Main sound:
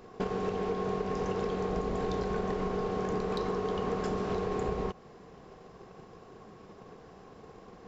pump